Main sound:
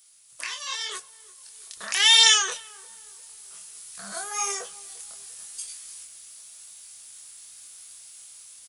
cat meow